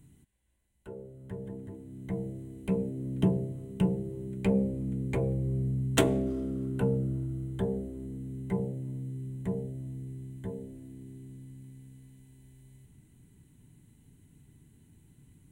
Cello Play C - 01
Recording of a Cello improvising with the note C
Acoustic, Cello, Instruments